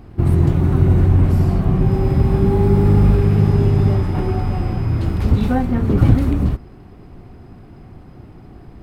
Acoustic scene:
bus